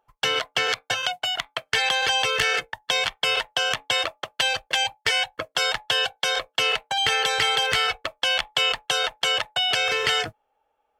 Funky Electric Guitar Sample 12 - 90 BPM
Recorded using a Gibson Les Paul with P90 pickups into Ableton with minor processing.
electric, funk, guitar, rock, sample